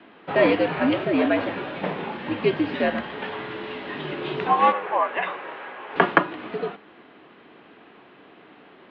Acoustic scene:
restaurant